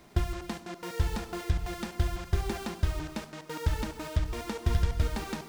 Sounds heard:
drum kit, percussion, musical instrument, music